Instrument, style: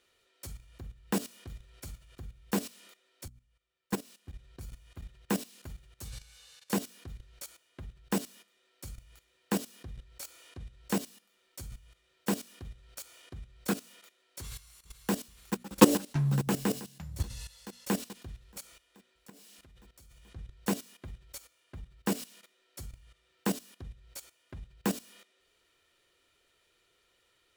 drum kit, rock